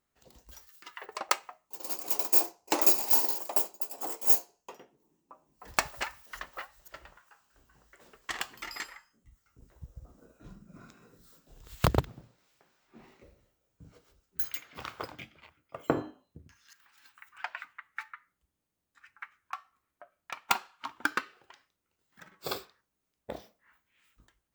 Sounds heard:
cutlery dishes, wardrobe drawer open close